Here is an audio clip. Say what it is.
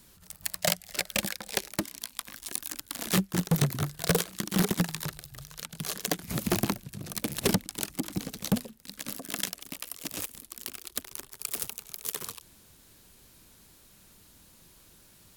el increible mundo celofan
close-up, breaking, plastic, celofan, cracking, cellophane, elastic